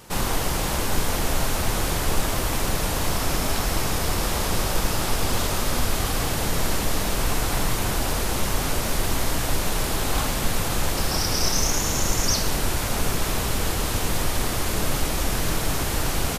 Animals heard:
Northern Parula